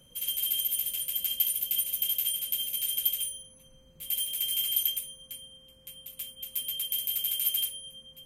Small Bell Ringing
A recording of me shaking an old hand bell. Recorded with a Zoom H4N.
bell, hand, ringing, shaking